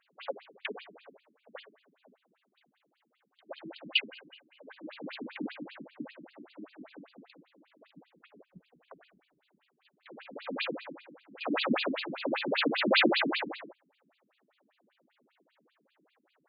Metal Door Opening
Large metal door in theatre being opened.